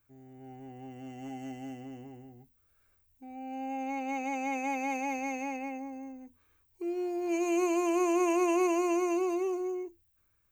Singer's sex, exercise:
male, long tones